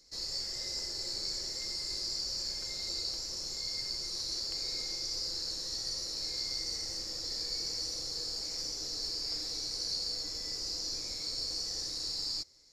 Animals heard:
Hauxwell's Thrush, Little Tinamou